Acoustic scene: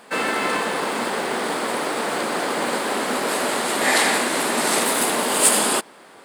residential area